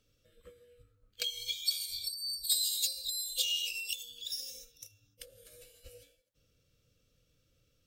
glass scratching against glass at a very strange and high pitch